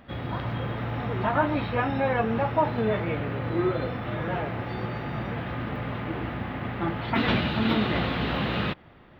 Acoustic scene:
subway